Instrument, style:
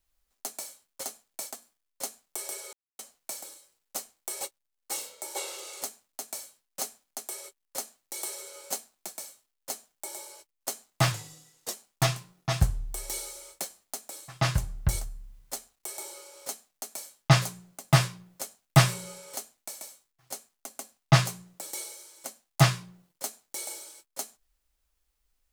drum kit, jazz